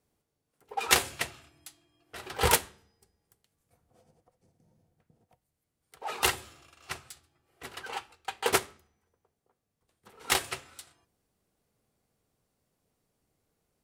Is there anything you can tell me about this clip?
Old Electric Stove, Oven Door Open and Close, Slight Distance
Sounds recorded from an old electric stove, metal hinges, door and switches.
household, sound-effect, oven, door, stove, kitchen, fx, house, cooking, cook, sfx, metal, switch